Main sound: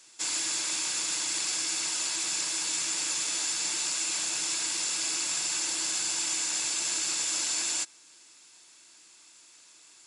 drip